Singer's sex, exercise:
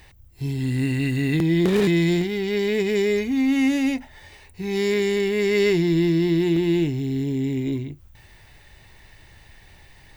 male, arpeggios